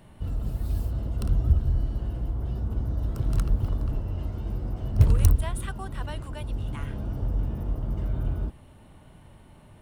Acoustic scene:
car